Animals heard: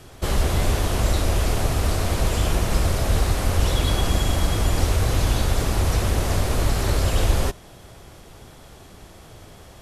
Song Sparrow